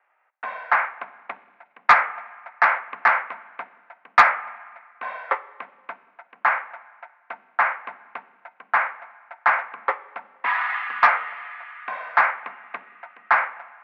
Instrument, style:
drum kit, rock